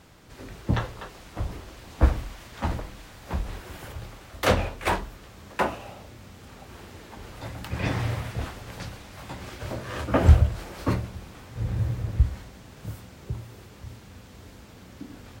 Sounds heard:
footsteps, window open close